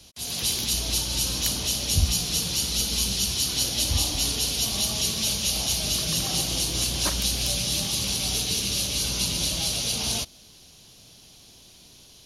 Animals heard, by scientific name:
Cryptotympana takasagona